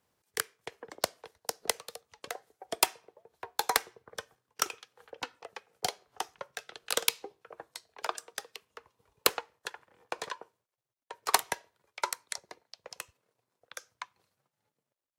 delphis CHERYY COKE BOTTLE PUSHING 1
Selfmade record sounds @ Home and edit with WaveLab6
crunch, pushing, cherry, fx, coke, bottle, crisp, finger